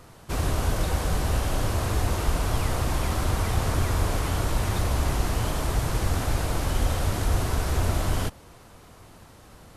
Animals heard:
Northern Cardinal